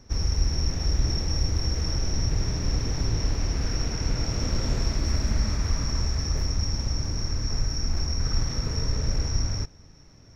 The sound of cicada in the trees after dusk outside of Zaim art lab, Yokohama, Japan.
cicada, insect, japan, nature, trill